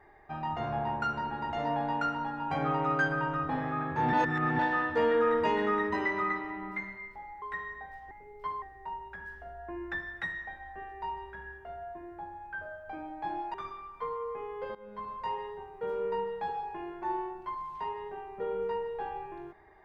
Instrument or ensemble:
solo piano